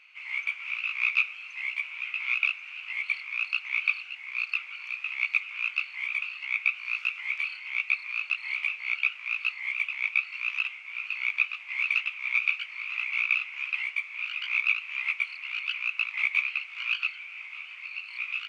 Aggressively (but effectively) EQ'd to remove a nearby gas generator. This is excerpt two of two.
crickets, frogs, night, stream, swamp